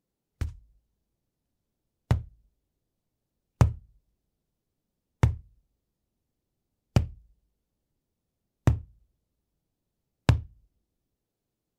Deep thud punch
cardboard, deep, h5, punch, SGH-6, thud, tube, zoom